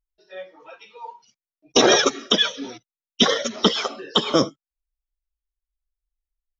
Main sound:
cough